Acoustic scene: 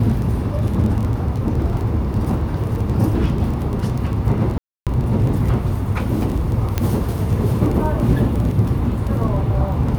subway